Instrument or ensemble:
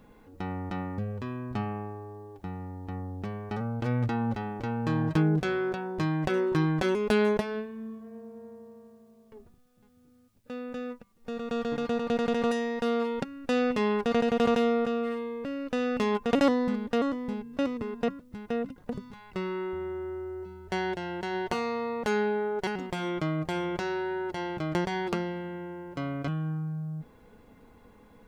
acoustic guitar